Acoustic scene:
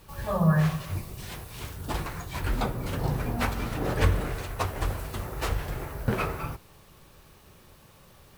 elevator